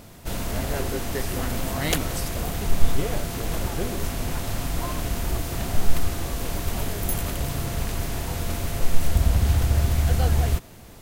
A walk through a flea market near Oakdale Pennsylvania. Recorded with a home-made binaural microphone.